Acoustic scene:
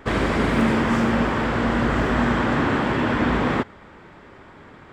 street